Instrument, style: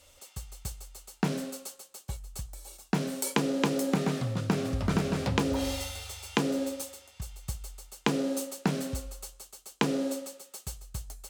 drum kit, rock